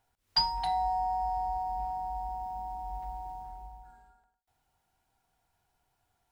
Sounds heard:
doorbell, door, domestic sounds and home sounds, alarm